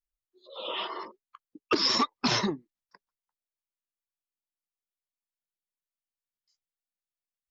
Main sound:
cough